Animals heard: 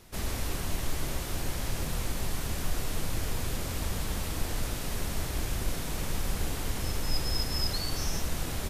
Black-throated Green Warbler